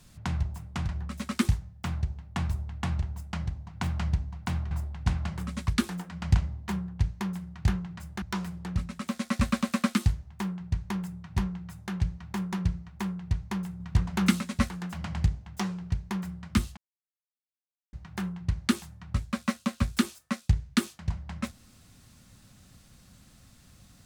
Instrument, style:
drum kit, jazz